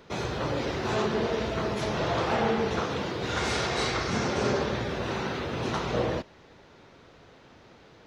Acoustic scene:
restaurant